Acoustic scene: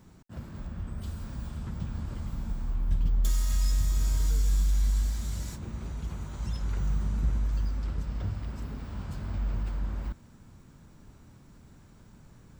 bus